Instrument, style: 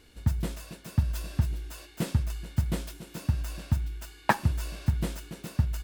drum kit, afrocuban